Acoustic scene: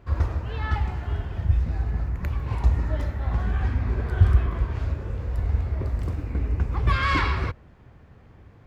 residential area